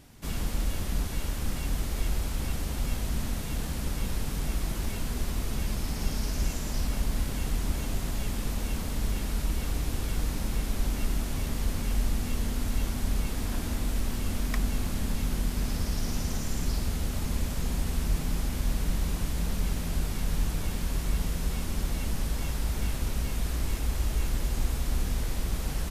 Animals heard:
Northern Parula, Red-breasted Nuthatch